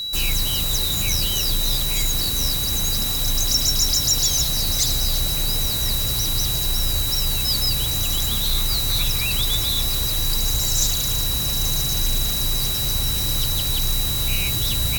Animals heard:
Eurasian Skylark, Hawaii Amakihi, Red-billed Leiothrix, Warbling White-eye